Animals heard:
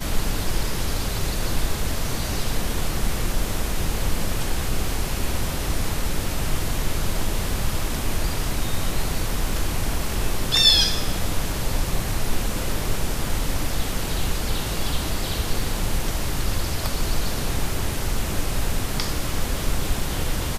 Blue Jay, Chestnut-sided Warbler, Eastern Wood pewee, Ovenbird